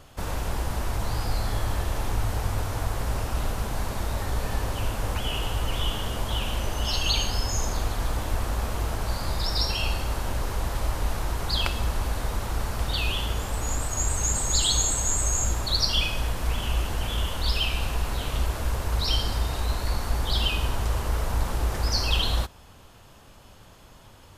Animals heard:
American Goldfinch, Black-and-white Warbler, Black-throated Green Warbler, Eastern Wood pewee, Red-eyed Vireo, Scarlet Tanager